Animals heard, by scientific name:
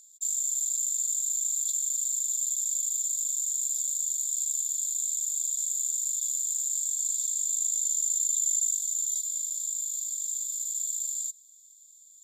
Phyllopalpus pulchellus